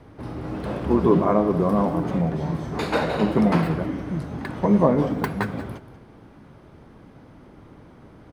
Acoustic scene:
restaurant